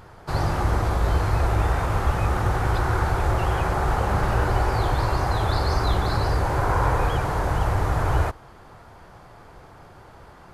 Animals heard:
American Robin, Common Yellowthroat